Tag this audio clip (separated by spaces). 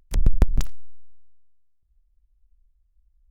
electronic soundeffect